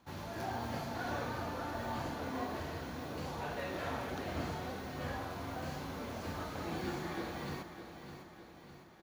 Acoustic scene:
crowded indoor